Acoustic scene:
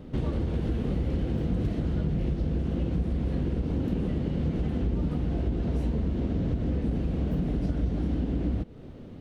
subway